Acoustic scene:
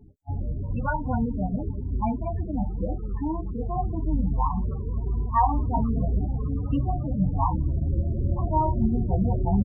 bus